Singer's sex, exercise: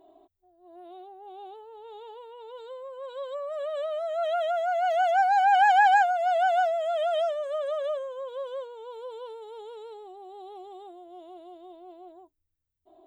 female, scales